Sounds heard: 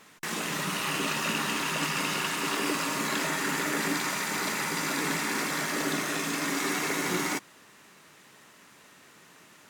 water tap and faucet, domestic sounds and home sounds